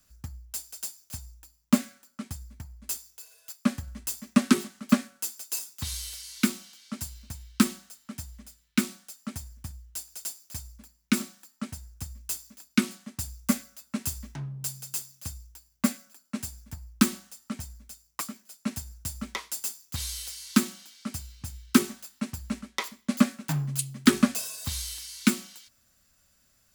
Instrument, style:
drum kit, neworleans